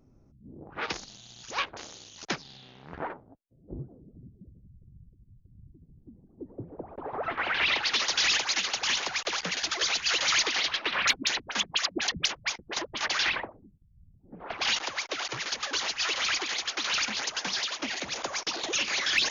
big bug bent
circuit, bug, bending